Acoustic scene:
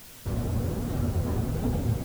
bus